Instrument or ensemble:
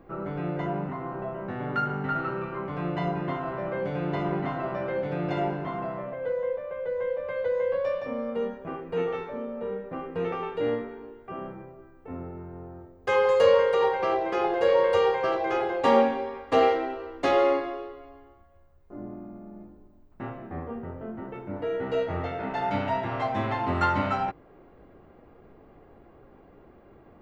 solo piano